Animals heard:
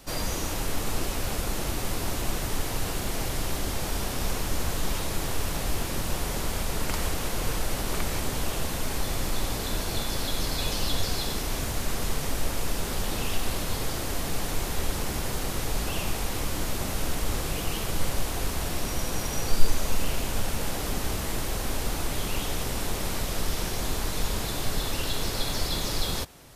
Black-throated Green Warbler, Ovenbird, Red-eyed Vireo